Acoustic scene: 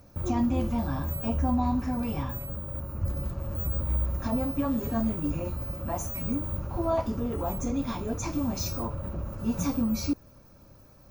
bus